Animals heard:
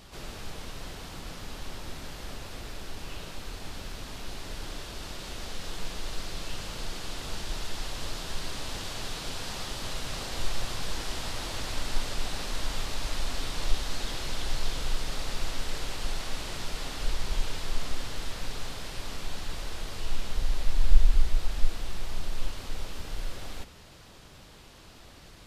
Ovenbird, Red-eyed Vireo